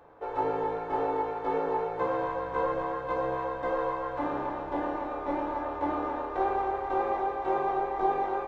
bassline synth 110bpm-03
bassline synth 110bpm
club, house, dance, bass, trance, beat, progression, hard, bassline, 110bpm, rave, synth, electro, electronic, techno, loop